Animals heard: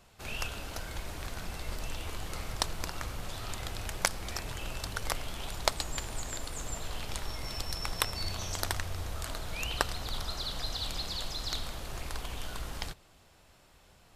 American Robin, Black-throated Green Warbler, Blackburnian Warbler, Great Crested Flycatcher, Ovenbird, Red-eyed Vireo